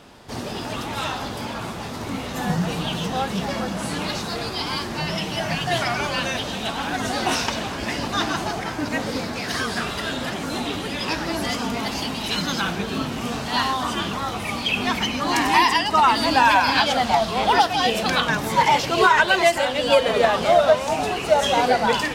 Nanjing Road East to Peoples Square, Shanghai
Recorded while walking from Nanjing Road East to People's Square, Shanghai on a Canon D550.